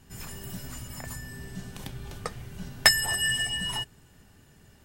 Striking a silver goblet then making it sing by rolling a wooden dowel around its edge. The first part is the top of the goblet (lower pitch) and the 2nd part is the bottom base (higher pitch). Followed by various strikes and rolls. Microphone: iPhone 3G
bell, chime, circular, glass, goblet, metal, ring, singing-bowl, strike